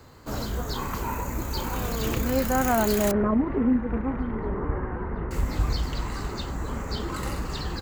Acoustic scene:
park